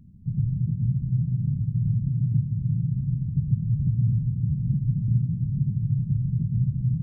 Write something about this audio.
active drone (bass)
"active" drone with lots of low-end movement.
active, bass, drone, low-end, movement